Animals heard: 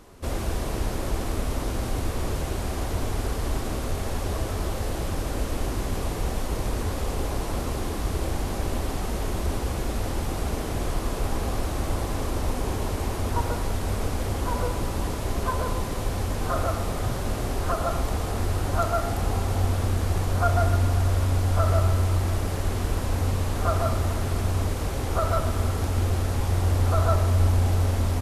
Canada Goose